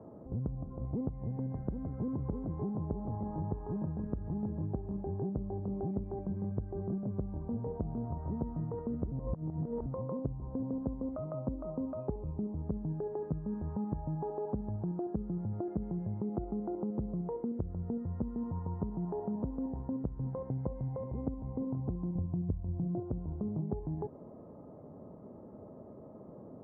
Arturia Minibrute + Korg M3 + Drums
Key of Fm
98BPM